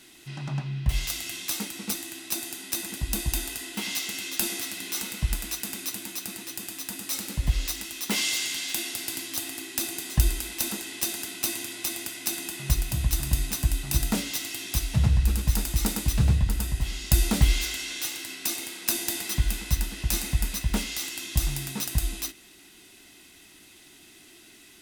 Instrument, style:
drum kit, jazz